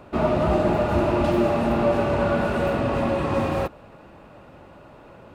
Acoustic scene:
subway station